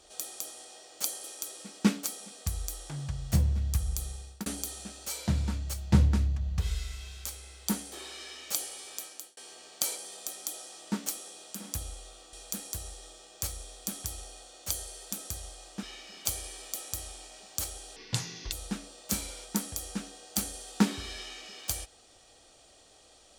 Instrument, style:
drum kit, jazz